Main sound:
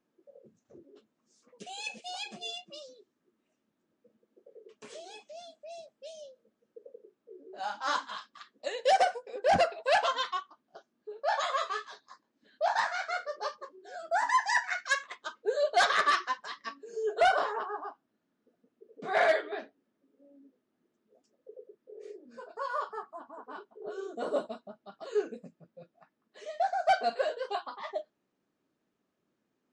laughter